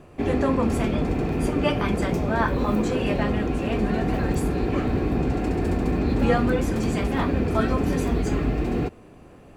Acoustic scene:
subway